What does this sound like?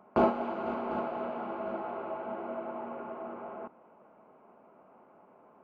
Industrial Strings Loop 005
Some industrial and metallic string-inspired sounds made with Tension from Live.
metallic, strings, industrial, dark-ambient